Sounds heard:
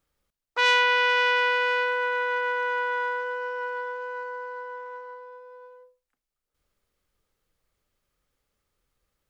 trumpet, brass instrument, musical instrument, music